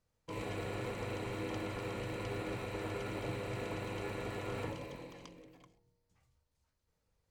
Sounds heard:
drill, mechanisms, power tool, tools